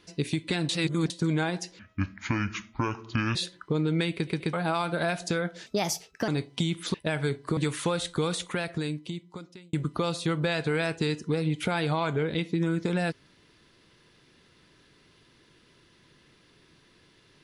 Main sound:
speech